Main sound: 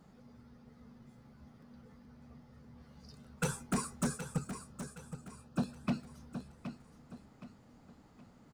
cough